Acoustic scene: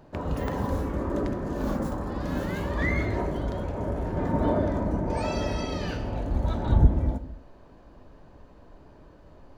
residential area